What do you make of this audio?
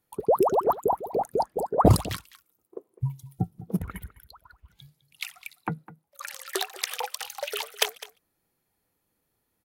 Water Bubbles and Splashes
bubble, bubbles, gurgle, liquid, splash, water